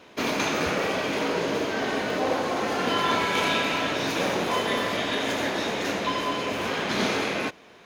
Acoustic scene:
subway station